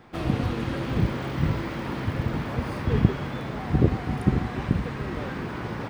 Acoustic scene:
residential area